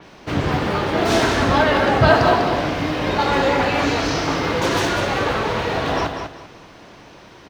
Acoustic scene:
subway station